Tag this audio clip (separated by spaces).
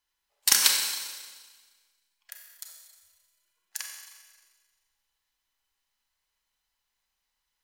gun rifle reload weapon m4